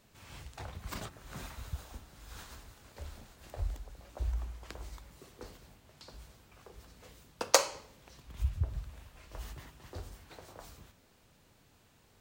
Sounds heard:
footsteps, light switch